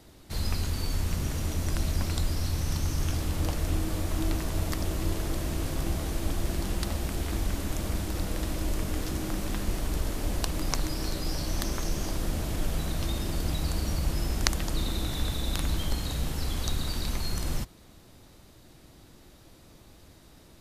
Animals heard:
Northern Parula, Winter Wren